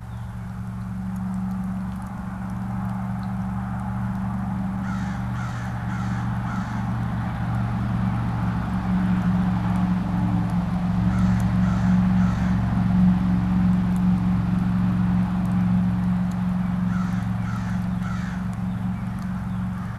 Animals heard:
American Crow, Northern Cardinal